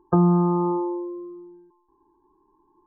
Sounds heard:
piano, keyboard (musical), musical instrument, music